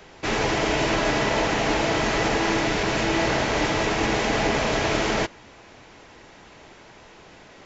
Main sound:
fan